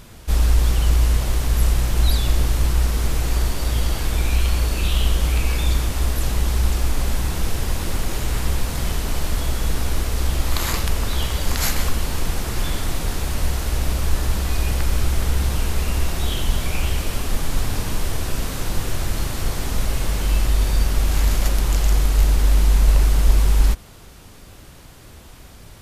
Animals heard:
Blue-headed Vireo, Eastern Wood pewee, Red-eyed Vireo, Scarlet Tanager